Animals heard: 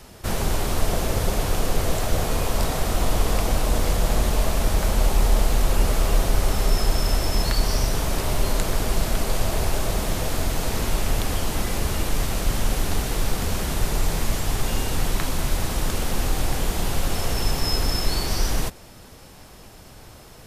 Black-throated Green Warbler